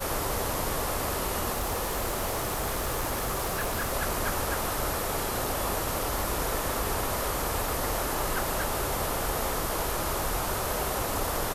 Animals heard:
American Robin